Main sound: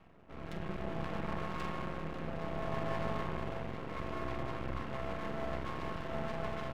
valve